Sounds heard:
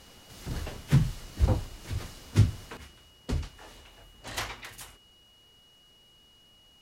footsteps, window open close